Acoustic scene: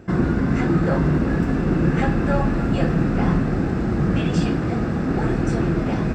subway